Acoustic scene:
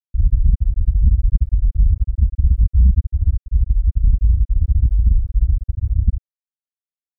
car